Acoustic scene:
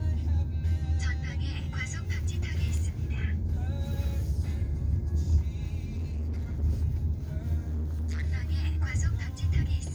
car